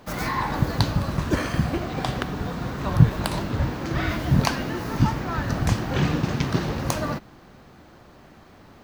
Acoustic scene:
residential area